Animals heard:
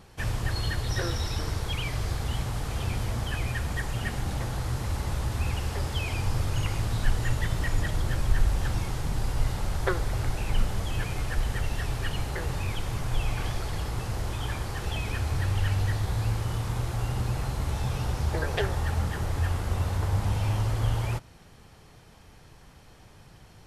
American Robin, Eastern Towhee, Gray Catbird